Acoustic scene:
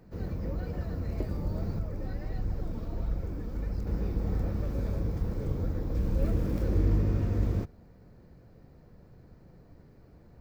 car